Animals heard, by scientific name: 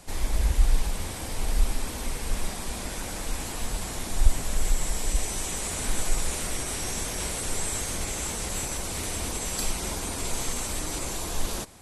Neotibicen canicularis